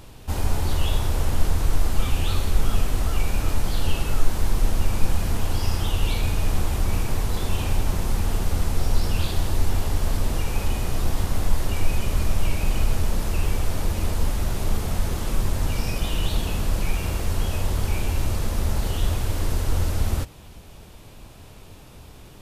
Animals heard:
American Crow, American Robin, Red-eyed Vireo